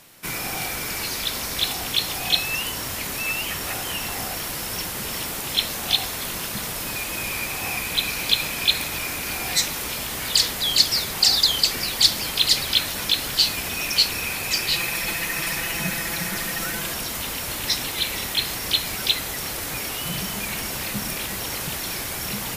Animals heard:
Gray-backed Camaroptera, Green Woodhoopoe